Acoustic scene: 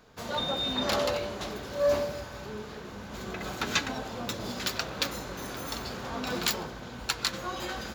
restaurant